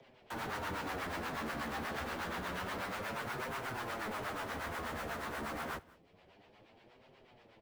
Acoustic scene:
street